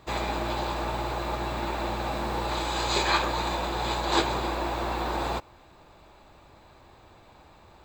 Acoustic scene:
elevator